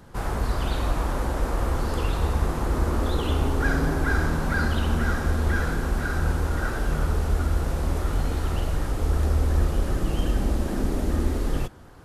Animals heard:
American Robin, Red-eyed Vireo